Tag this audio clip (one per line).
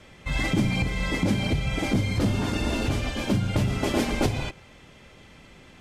street
bagpipes
band